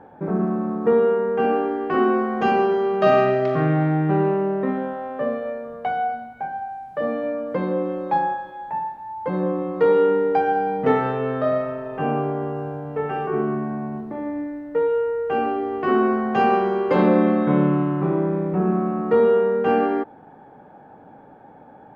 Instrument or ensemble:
solo piano